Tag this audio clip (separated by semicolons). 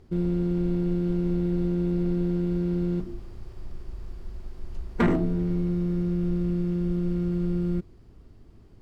electricity; electric; buzz; light; power; hum